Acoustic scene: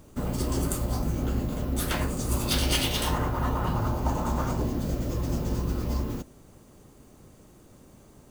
restroom